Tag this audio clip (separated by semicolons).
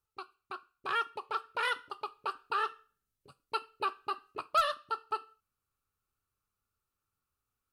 animal; hen; cackle; chicken; clucking; cluck; chickens